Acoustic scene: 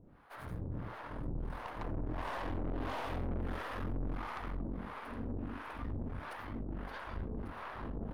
residential area